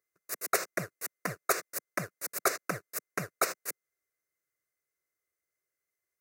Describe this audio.
Beats recorded from the Atari ST